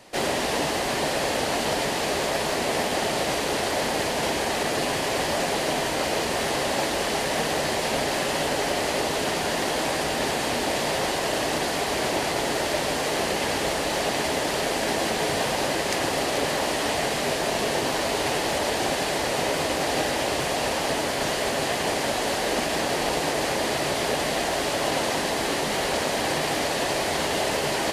Recording of a waterfall.
water, waterfall, water-sound